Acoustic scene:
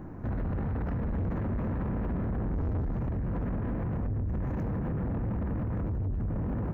car